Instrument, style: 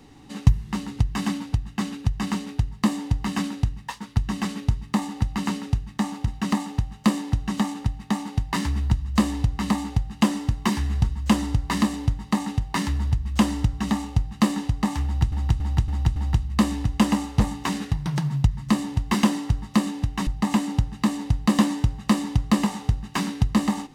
drum kit, country